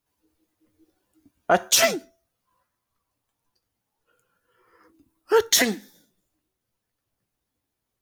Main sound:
sneeze